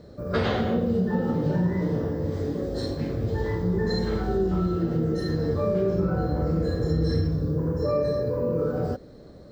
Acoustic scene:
crowded indoor